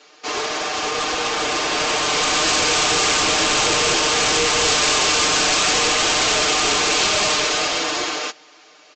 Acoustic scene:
residential area